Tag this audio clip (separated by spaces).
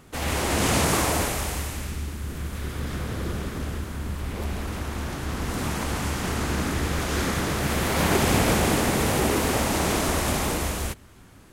nature mask-noise noise meditation relaxing relaxation tinnitus-management water white-noise meditative ringing-in-ears beach insomnia sleep-inducement